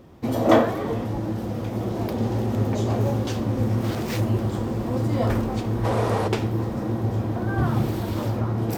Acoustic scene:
crowded indoor